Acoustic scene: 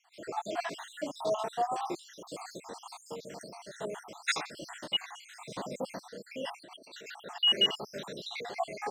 restaurant